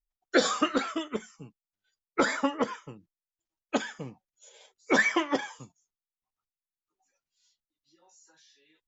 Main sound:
cough